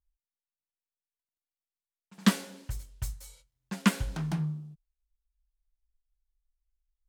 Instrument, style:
drum kit, funk